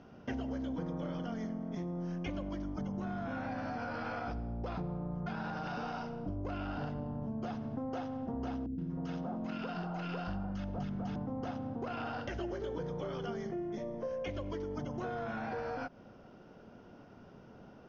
cyber kanye not kanye
i used asotus sad piano with hittalyxs vocal stem
asotus, hittalyxs, piano, sad, wicked, world